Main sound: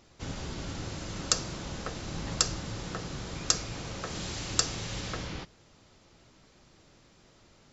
valve